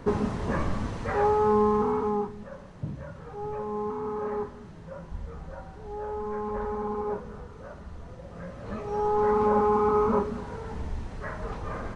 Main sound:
dog bark